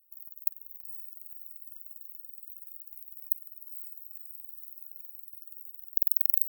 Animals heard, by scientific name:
Decticus albifrons